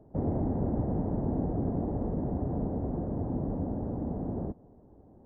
Big Reverb Kick
A kick Drum with a massive reverb tail